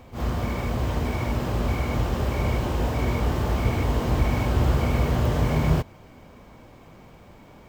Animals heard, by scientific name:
Oecanthus rileyi